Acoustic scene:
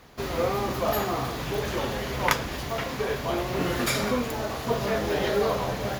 restaurant